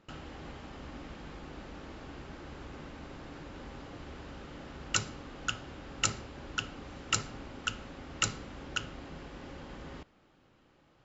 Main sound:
valve